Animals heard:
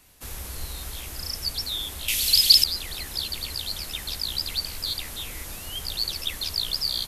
Eurasian Skylark